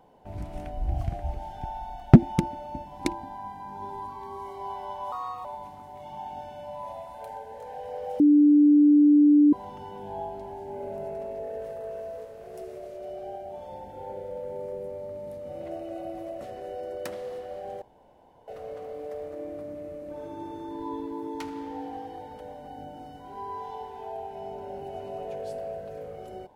Organ Music-Verona
This was recorded at the San Giorgi in Braida Church along the Adige River in Verona, Italy. I used a Zoom H1 set on the top of a pew a few seats away from where I sat. The organist was practicing at nearly the other end of the church, hence the atmospheric and distant audio quality.
sound, space, Organ, Large